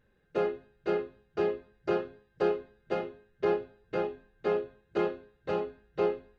BC 117 Fm PIANO 1
Roots, HiM, Rasta, onedrop, DuB, Jungle, Reggae